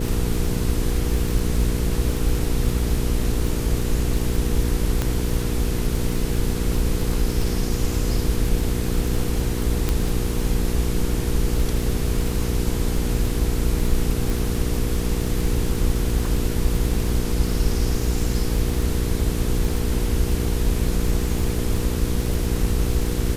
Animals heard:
Northern Parula